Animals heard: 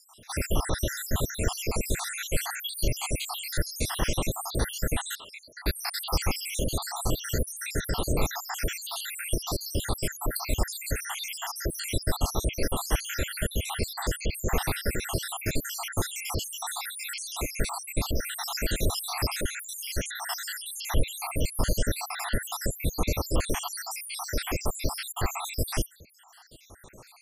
Hermit Thrush, Orange-crowned Warbler